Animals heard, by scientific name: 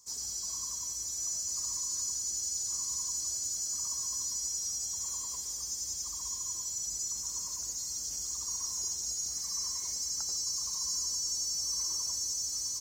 Chremistica ochracea